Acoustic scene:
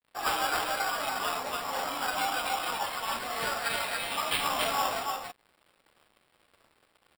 restaurant